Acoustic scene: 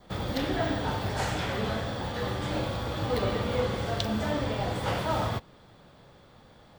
cafe